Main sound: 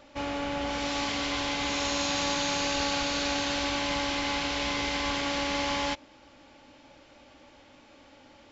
fan